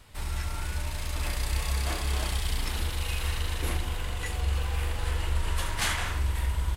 04.08.2011: fifth day of ethnographic research about truck drivers culture. The fruit-processing plant in Neuenkirchen in Germany. sounds of unloading 500kg boxes with blackcurrant (forklift's creaking, rumbling, banging)